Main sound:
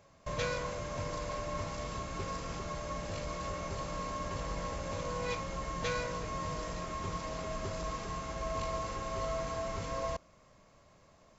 slide rail